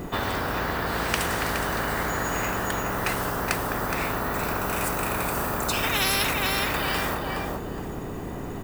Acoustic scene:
car